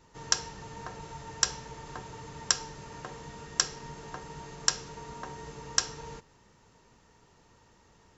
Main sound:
valve